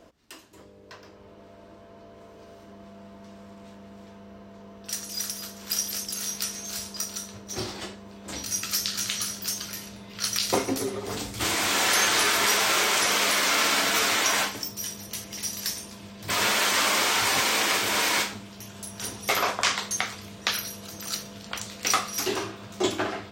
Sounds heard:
keychain, microwave, running water